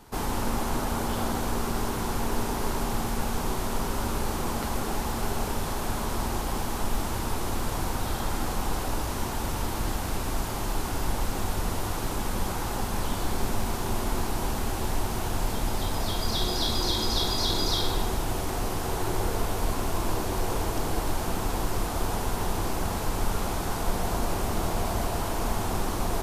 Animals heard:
Ovenbird